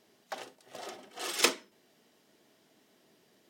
Tools-Step Ladder-Metal-Unfold-03
The sound of a metal step ladder being unfolded and set down.
impact, ladder